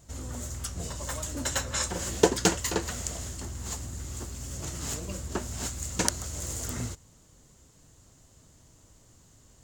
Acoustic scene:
restaurant